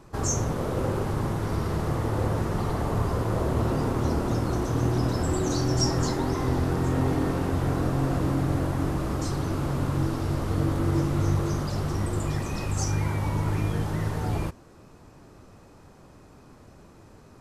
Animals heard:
Melodious Blackbird, Rufous-capped Warbler